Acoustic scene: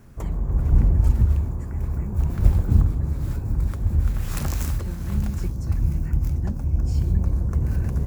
car